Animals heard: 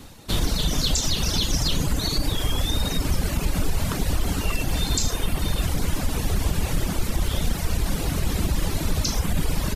Eastern Wood pewee, Hermit Thrush, Ovenbird